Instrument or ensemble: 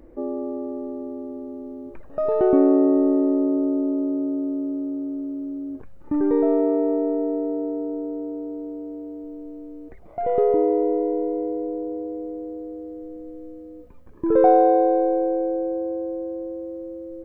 electric guitar